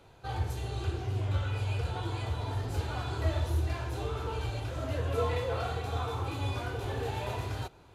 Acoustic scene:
cafe